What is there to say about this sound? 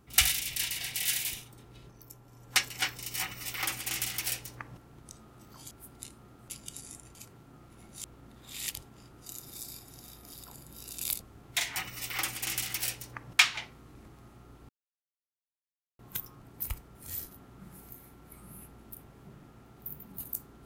necklace chain on metal table
I dropped a gold chain onto my metal coffee table and then picked it back up again.
chain, clang, clink, jewelry, metal, metallic, necklace, ting, tinkle